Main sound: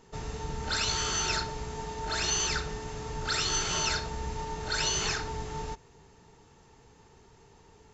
slide rail